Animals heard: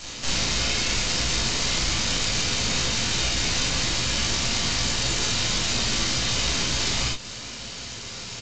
Golden-crowned Kinglet, Red-breasted Nuthatch